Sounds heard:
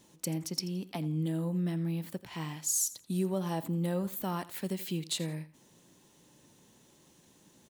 female speech and woman speaking, speech, human voice